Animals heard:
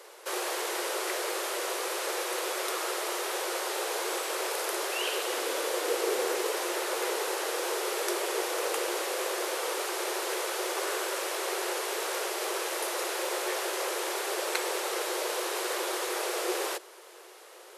Great Crested Flycatcher